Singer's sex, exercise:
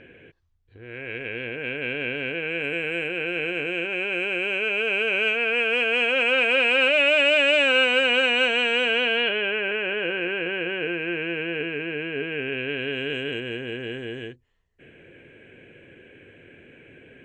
male, scales